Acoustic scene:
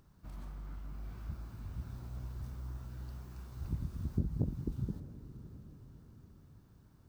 residential area